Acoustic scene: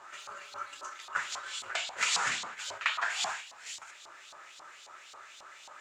restroom